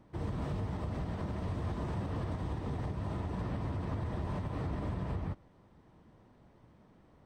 Recorded from inside a car going ~65MPH with a broken Skullcandy headset microphone. All windows were open.
Car, driving, noise, open, white, whitenoise, wind, window, windows